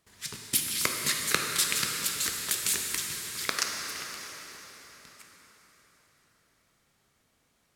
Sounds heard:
domestic sounds and home sounds